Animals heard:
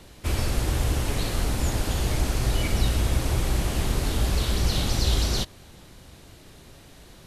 Gray Catbird, Ovenbird